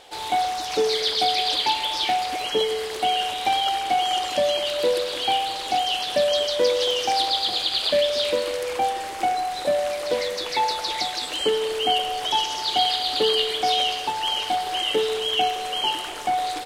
relaxation music #16
Relaxation Music for multiple purposes created by using a synthesizer and recorded with Magix studio.
I used sounds that aren't mine:
ambient, birds, creek, flow, flowing, harp, relaxation, relaxing, river, soft, stream, water